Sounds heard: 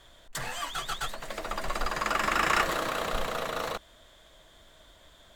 engine starting, bus, motor vehicle (road), vehicle, engine